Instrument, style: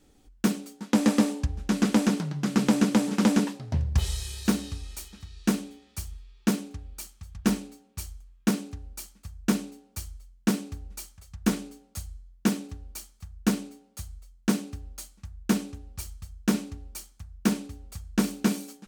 drum kit, rock